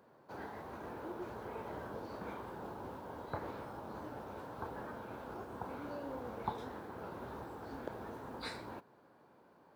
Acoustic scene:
park